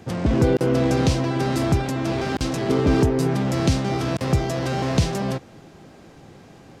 Live Recording Using:
Arturia Minibrute
Arturia Drumbrute
Korg M3
Novation Circuit
analog, arturia, beat, dance, digital, drum, drum-loop, drums, electro, electronic, experimental, funky, groove, happy, hardware, house, improvised, korg, light, live, lofi, loop, music, noise, novation, percussive, quantized